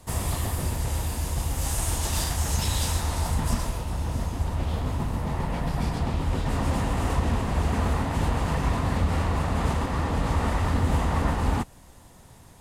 Interior train tunnel, underground, metro, subway, cutting, bridge, underground station
other-train-passing, travel, above-ground, tube, tunnel, metro, overground, travelling, light-rail, train, underground, field-recording, moving, interior, subway, other-train-passes, cutting, train-passing